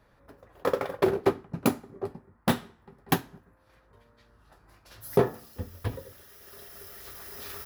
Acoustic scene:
kitchen